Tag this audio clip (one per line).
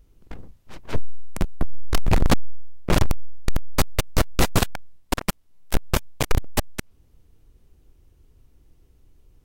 cracle
electric
microphone
noise
zap